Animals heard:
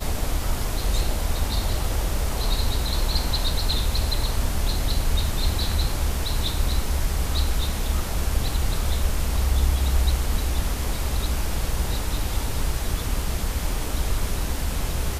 Red Crossbill